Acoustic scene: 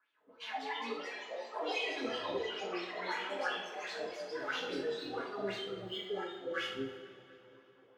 restaurant